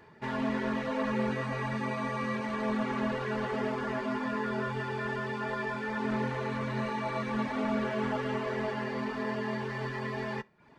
dly saw1
heavily processed sounds form the symbiotic waves module by pittsburgh modular. Filtered through the Intellijel Atlantis Filter. Effects were minifooger chorus and occasionally strymon delay or flint. The name give a hint which oscillator model and processor were used.
analogues, waves, modular, hybrid, paradise, atmospheric, pittsburgh, analog, eurorack